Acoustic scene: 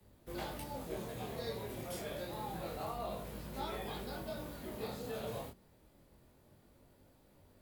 crowded indoor